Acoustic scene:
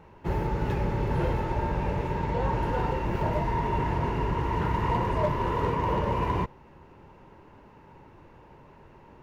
subway